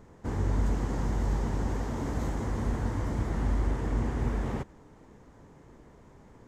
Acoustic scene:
residential area